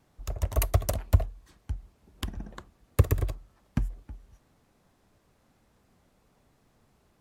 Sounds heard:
keyboard typing